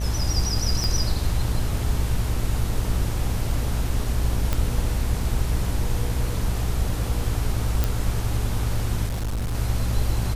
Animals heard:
Mourning Dove, Yellow-rumped Warbler